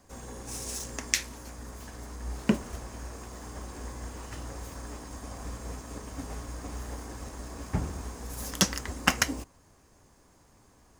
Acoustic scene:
kitchen